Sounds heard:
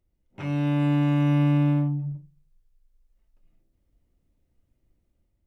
bowed string instrument, musical instrument, music